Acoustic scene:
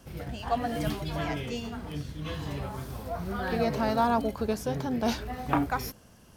crowded indoor